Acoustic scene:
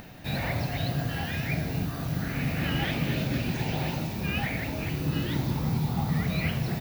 park